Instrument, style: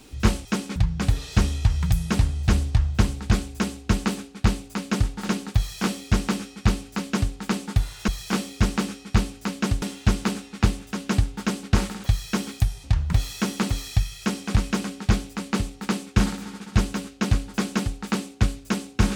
drum kit, jazz